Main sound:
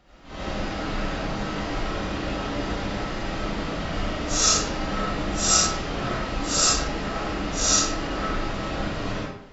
valve